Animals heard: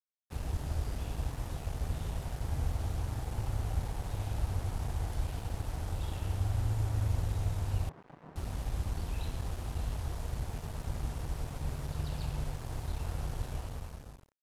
Red-eyed Vireo